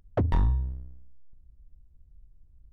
Kick 04 Early Frenchcore iElectribe
By Roy Weterings
I used this for making Early Frenchcore tracks in Ableton Live.
200, Bpm, Early, Frenchcore, Gabber, Hardcore, Kick